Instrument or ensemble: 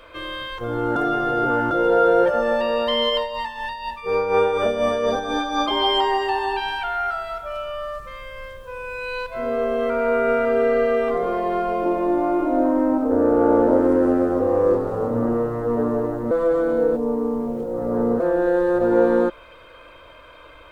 wind octet